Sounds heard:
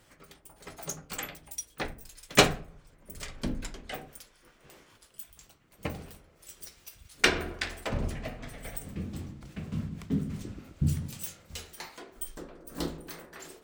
door open close, footsteps, keychain